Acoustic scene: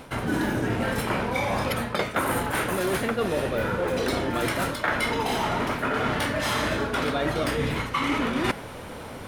crowded indoor